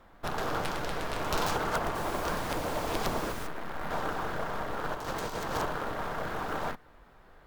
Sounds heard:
wind